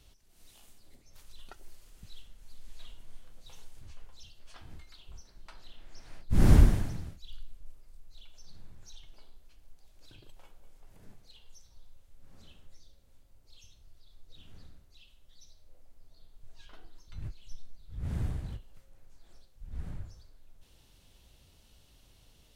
Breath of cow
Breathe of cows from a small village in France (Son, in the The Ardennes). Recorded with ZOOM H4 and AT 822.